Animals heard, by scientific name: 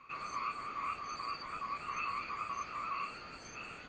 Boana albomarginata